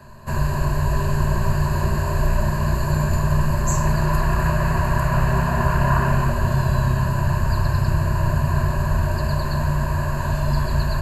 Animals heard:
American Goldfinch, Cedar Waxwing, Eastern Kingbird, Gray Catbird